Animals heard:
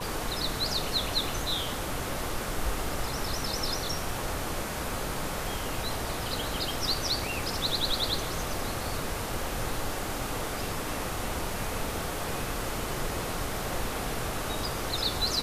Fox Sparrow, MacGillivray's Warbler, Red-breasted Nuthatch